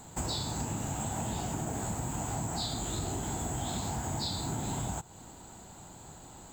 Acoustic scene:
park